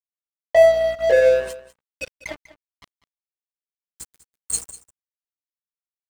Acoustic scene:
elevator